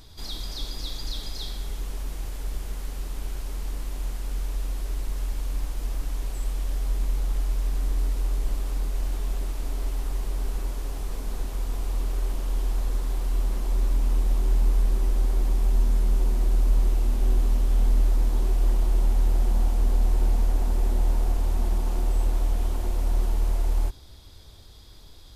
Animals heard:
Ovenbird